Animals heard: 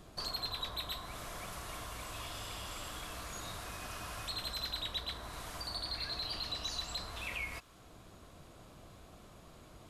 Gray Catbird, Red-winged Blackbird